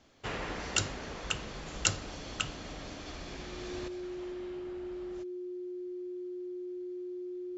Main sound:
valve